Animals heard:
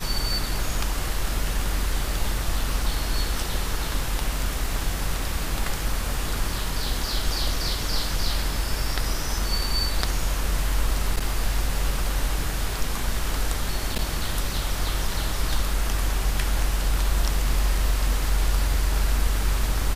Black-throated Green Warbler, Ovenbird